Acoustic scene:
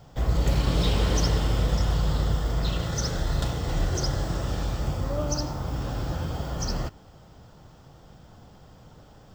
residential area